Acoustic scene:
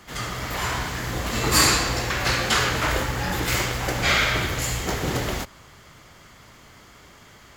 restaurant